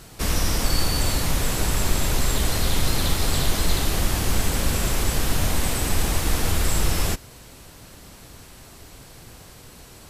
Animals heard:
Black-throated Green Warbler, Golden-crowned Kinglet, Ovenbird